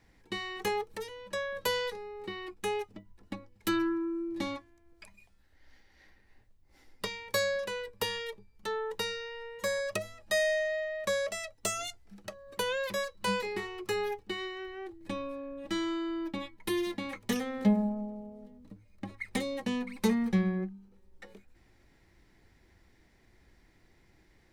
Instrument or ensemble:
acoustic guitar